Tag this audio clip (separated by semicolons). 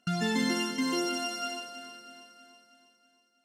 levelup; success; victory; winning